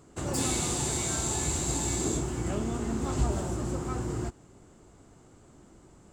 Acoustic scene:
subway